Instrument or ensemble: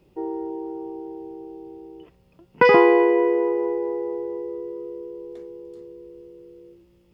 electric guitar